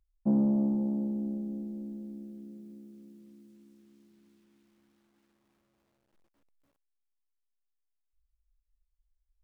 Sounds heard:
drum, percussion, musical instrument, music